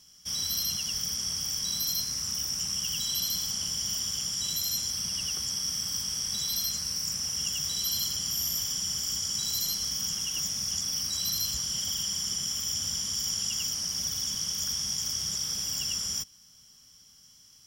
140930 night jungle nature ambience.Chiangmai Thailand. Cicades. Dogs (ORTF.SD664+CS3e)
ambiance, cicadas, dog, field-recording, nature, thailand